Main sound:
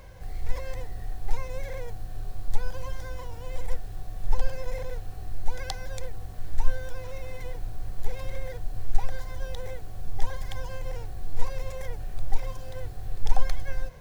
mosquito